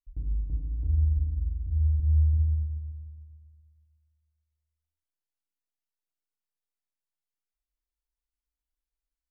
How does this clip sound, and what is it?
20 ca bassline
These are a small 20 pack of 175 bpm 808 sub basslines some are low fast but enough mid to pull through in your mix just cut your low end off your breaks or dnb drums.
wobble, bassline, drum, techno, bass, low, loop, electro, sub, trance, dnb, dance, dubstep